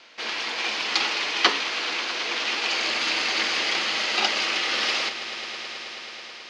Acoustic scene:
kitchen